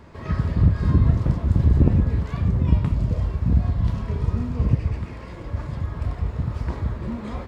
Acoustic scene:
residential area